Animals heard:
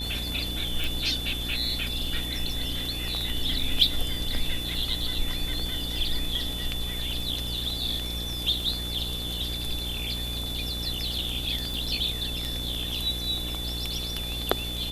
Eurasian Skylark, Hawaii Amakihi